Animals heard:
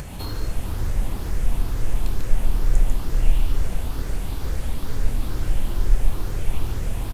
Eastern Wood pewee, Ovenbird